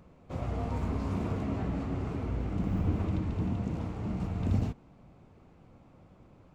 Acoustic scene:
bus